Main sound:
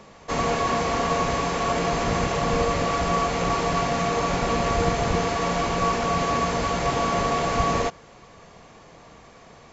fan